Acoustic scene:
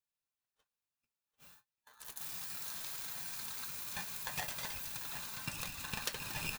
kitchen